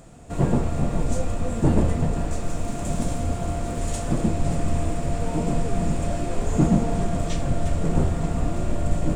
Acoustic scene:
subway